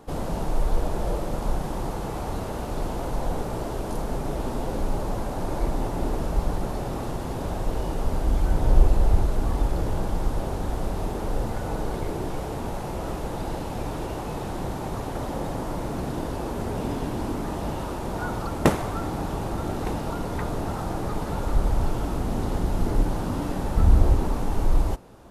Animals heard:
Canada Goose